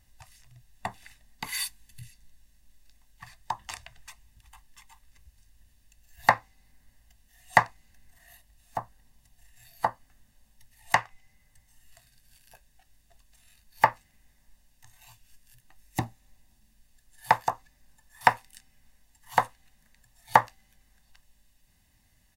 Chopping carrot
The sound of a kitchen knife chopping A carrot, scraping sounds, big chops as well as small chopping.
Chopping, Cooking, Food, Kitchen, Preparation, Vegetables, Knife, Household, OWI